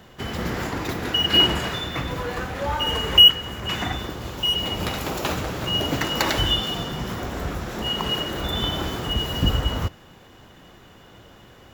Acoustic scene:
subway station